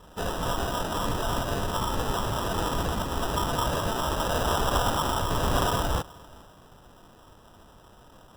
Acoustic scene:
park